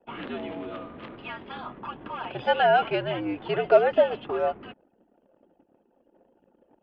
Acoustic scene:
car